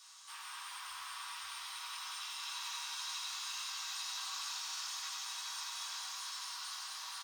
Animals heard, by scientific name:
Neotibicen tibicen